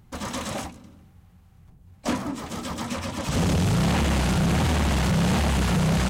This is the start of my car old timer VW 1200 from 1963 Years. Recorded with the Shure microphone on the Akai recorder of the year 1991 in front of my garage